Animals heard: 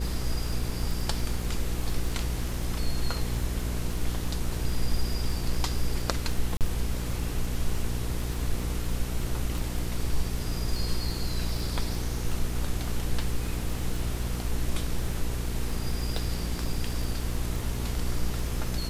Black-throated Blue Warbler, Black-throated Green Warbler, Dark-eyed Junco, Swainson's Thrush